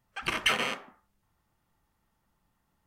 Wood Creak Single V9
A single creaking wooden floor step. This is one of multiple similar sounds and one longer recording with 4 creaks in the same sound pack.
walk, squeaking, timber, squeak, creaking, creak, stepping, step, floorboard, bending, wood, squeaky, bend, creaky, walking